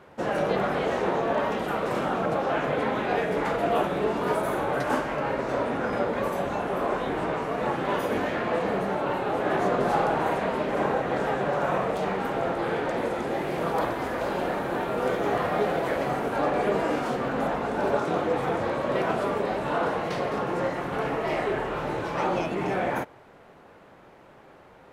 Bukarest 2015 Restaurant Terasse mittags MS
A large restaurant terrace in Bukarest, Romania, pedestrian zone, no music, talking, cutlery ...
Air, Ambiance, Open, People, Restaurant, terrace